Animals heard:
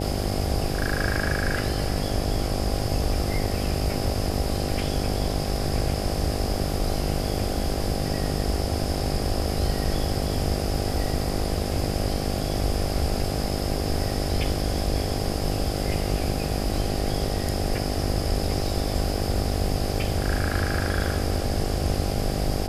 American Goldfinch, Blue Jay, Common Grackle, unidentified bird